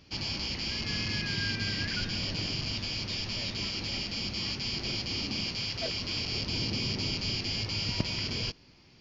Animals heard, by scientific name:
Cicada orni